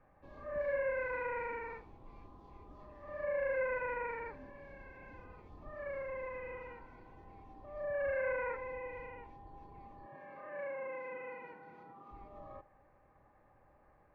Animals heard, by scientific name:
Physalaemus albonotatus